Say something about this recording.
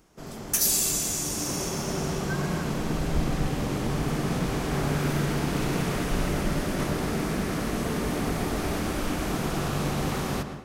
One more train entering a station. Good stereo image and definition. Zoom h2 record
stereo, machine, station, train, ambient